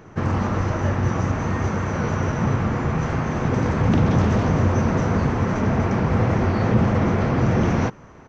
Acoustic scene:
bus